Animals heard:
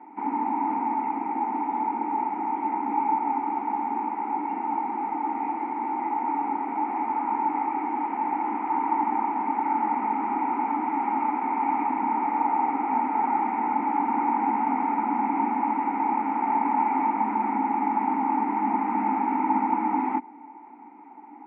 Gray Catbird